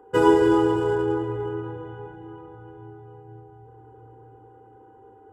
12 ca chord
pitched up hit could use for a happy hardcore riff
chords, hits, one, samples, sounds, synth